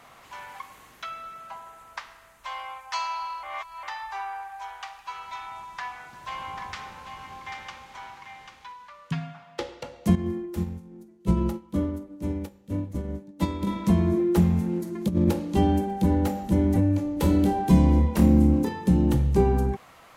Relaxing Music
Genre: Jazz?
Track: 62/100